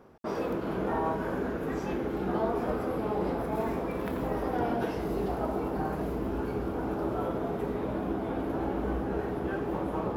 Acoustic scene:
crowded indoor